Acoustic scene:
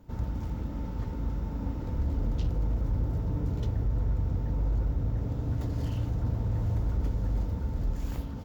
bus